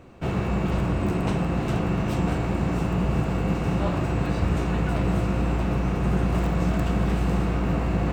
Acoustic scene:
subway